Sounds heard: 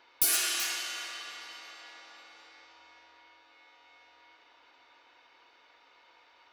hi-hat, cymbal, percussion, musical instrument, music